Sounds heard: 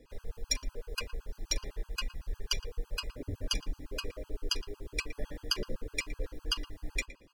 clock, mechanisms